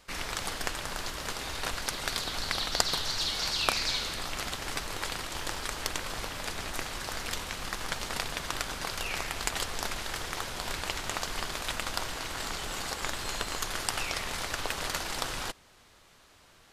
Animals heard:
Black-and-white Warbler, Ovenbird, Veery